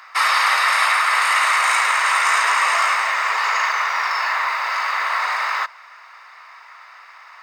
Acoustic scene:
street